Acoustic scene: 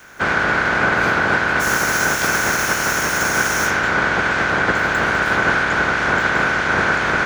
subway station